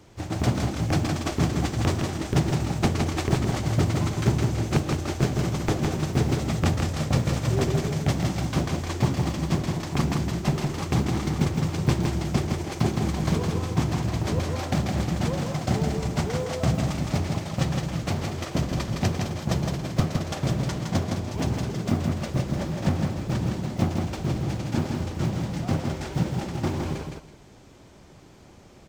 samba rehearsal
Samba batucada rehearsal before starting the parade at the Berlin Carnival of Cultures May 2010(Karneval der Kulturen). Zoom H2
bateria, batucada, bloco, carnaval, carnival, escola, escola-de-samba, karneval, percussion, rio, rio-de-janeiro, samba, samba-groove